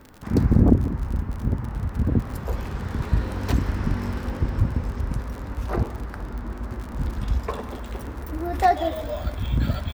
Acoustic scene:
residential area